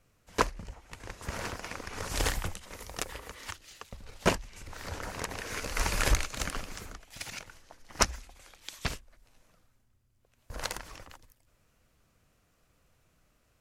Handling and opening a large brown paper padded envelope from Amazon. Ripping the package open after handling it. Pulling out the items inside. Rustling items around. Setting items down on a desk. Crumpling the envelope.
Recorded in my studio on a Neumann TLM 103 microphone.
amazon, craft-paper, envelope, foley, handle, mailer, opening-package, packaging, paper, perforation, rip, rustle, shake, shipment, shipping-material, squish, tap, tape